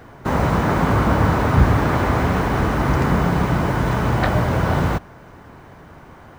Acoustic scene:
street